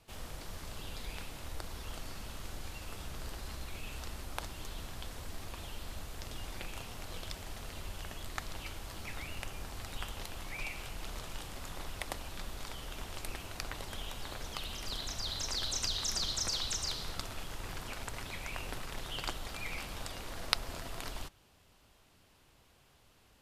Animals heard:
Ovenbird, Scarlet Tanager